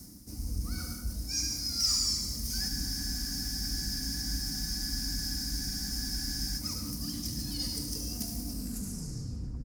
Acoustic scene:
park